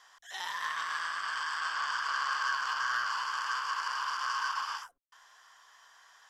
Pig Squealing recorded by Alex